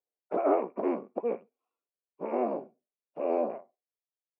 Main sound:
throat clearing